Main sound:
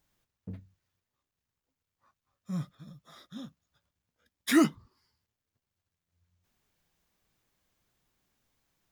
sneeze